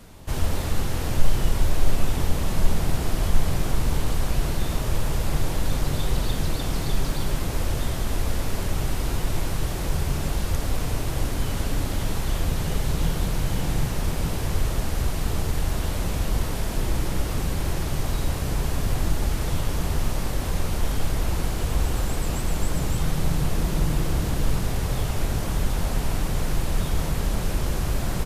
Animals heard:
Black-and-white Warbler, Ovenbird